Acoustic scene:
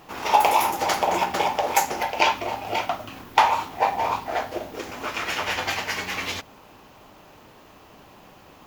restroom